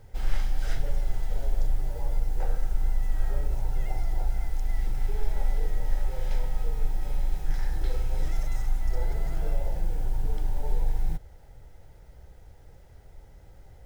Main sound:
mosquito